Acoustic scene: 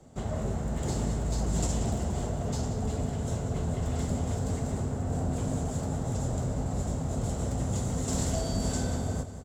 bus